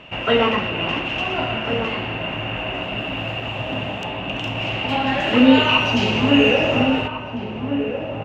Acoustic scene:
elevator